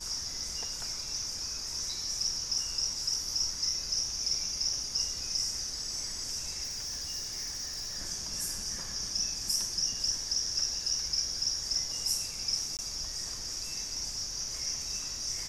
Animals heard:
Buff-throated Woodcreeper, Gray Antbird, Hauxwell's Thrush